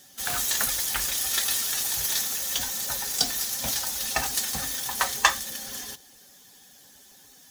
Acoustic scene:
kitchen